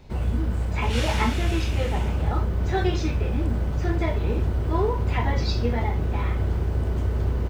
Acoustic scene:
bus